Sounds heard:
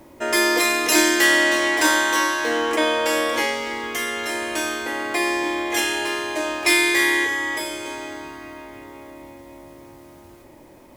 harp, musical instrument, music